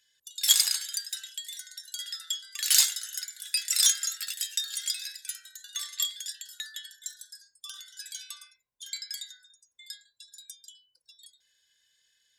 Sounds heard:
wind chime, chime, bell